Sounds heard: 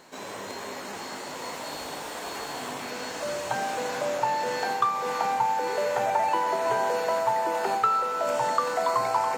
phone ringing, vacuum cleaner